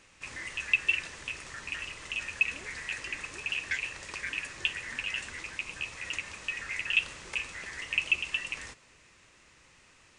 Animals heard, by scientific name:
Boana bischoffi, Leptodactylus latrans, Sphaenorhynchus surdus